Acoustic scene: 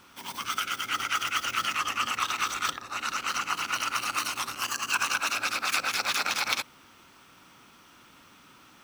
restroom